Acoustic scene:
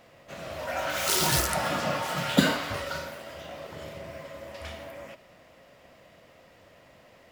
restroom